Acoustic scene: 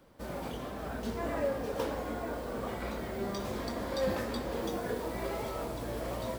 restaurant